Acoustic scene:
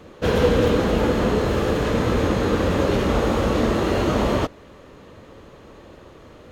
subway station